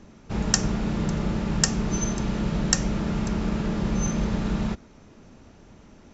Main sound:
valve